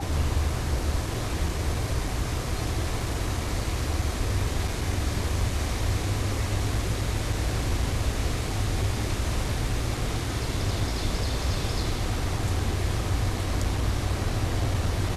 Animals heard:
Ovenbird, unidentified bird